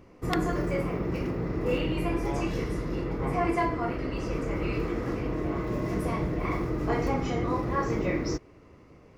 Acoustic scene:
subway